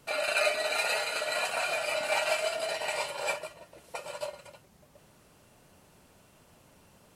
Rolling Can 05
Sounds made by rolling cans of various sizes and types along a concrete surface.
aluminium, roll, steel, can, rolling, tin, tin-can